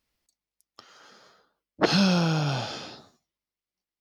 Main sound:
sigh